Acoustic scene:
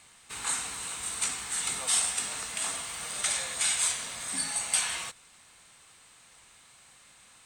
cafe